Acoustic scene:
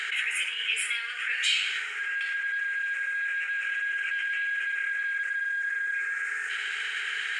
subway station